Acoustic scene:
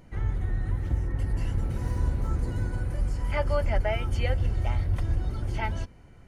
car